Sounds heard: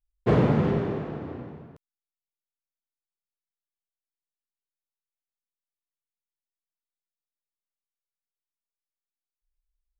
thunder, thunderstorm